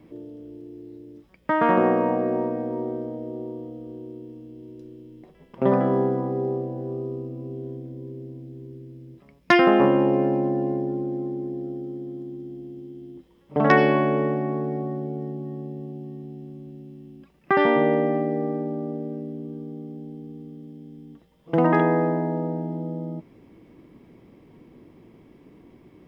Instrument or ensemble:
electric guitar